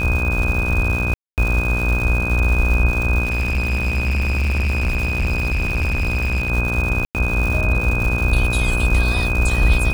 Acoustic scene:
car